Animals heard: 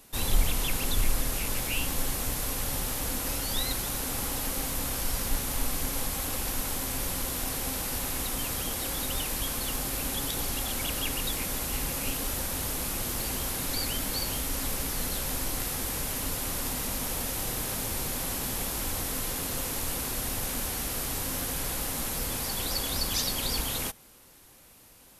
Hawaii Amakihi, House Finch